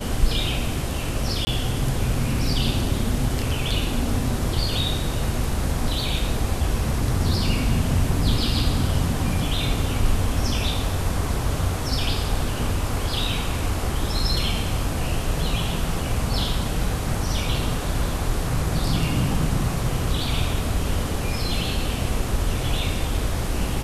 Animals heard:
Red-eyed Vireo